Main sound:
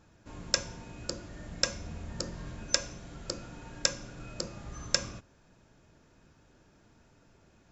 valve